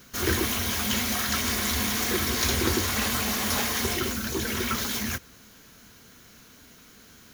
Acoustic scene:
kitchen